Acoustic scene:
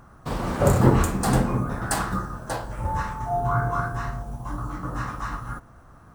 elevator